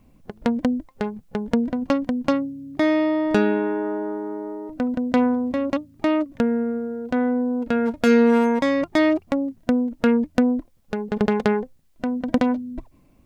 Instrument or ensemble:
acoustic guitar